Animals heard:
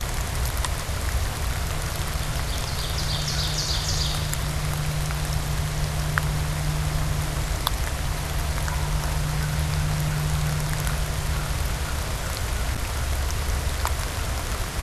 Ovenbird